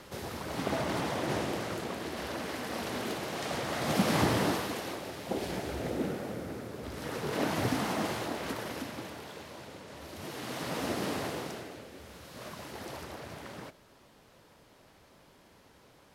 Calm Waves
Calm ocean waves lapping. Recorded in Olhão, Portugal, 2017, using a Zoom H1. Minimal processing only for reducing wind bass rumble and increasing gain.